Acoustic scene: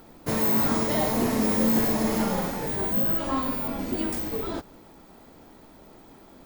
cafe